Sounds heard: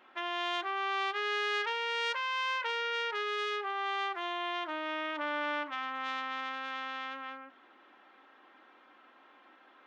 trumpet, brass instrument, musical instrument, music